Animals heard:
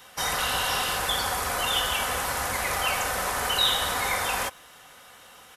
Gray Catbird